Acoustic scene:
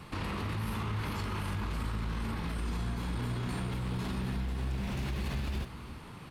street